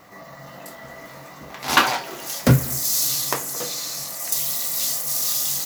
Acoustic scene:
restroom